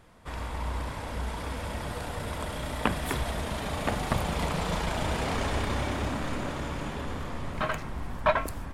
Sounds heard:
vehicle